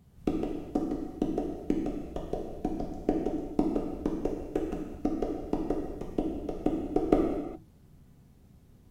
Pounding Tire
Pads of fingers hitting top of bike tire--like a horse running